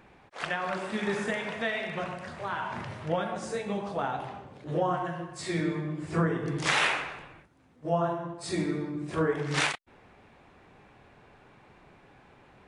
Single Clap1
One Single Clap